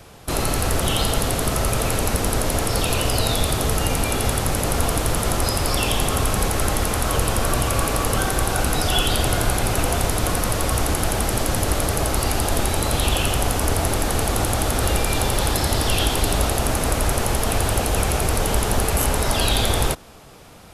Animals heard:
Red-eyed Vireo, Red-winged Blackbird